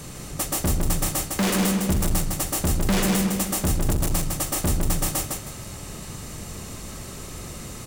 Just a drum loop :) (created with Flstudio mobile)
120bpm, drums, dubstep, loop, synth